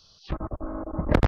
Mic Blocked6
You guys are probably wondering why I haven't been posting many sounds for the last month well number one so I can upload a lot of sounds at once and two I have been pretty busy with track and play practice. So now here is a bunch of sounds that were created by me either covering up or bumping my mic which I hope you will enjoy.